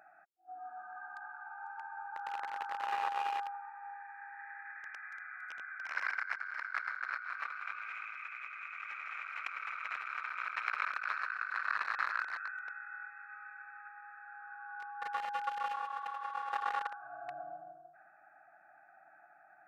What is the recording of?
Vox Ambience
Long ambient vocal sound with spectral/harmonic envelope morphing.
ambient, spectral, voice, harmonic